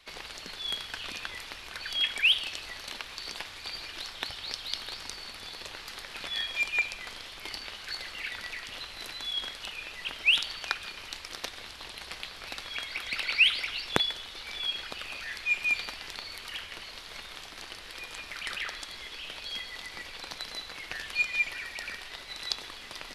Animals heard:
Apapane, Hawaii Amakihi, Iiwi, Omao